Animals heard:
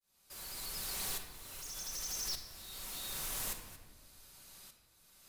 Mountain Chickadee, Yellow-rumped Warbler